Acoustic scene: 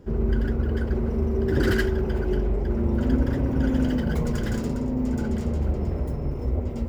bus